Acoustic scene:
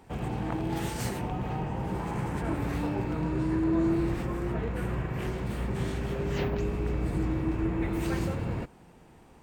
subway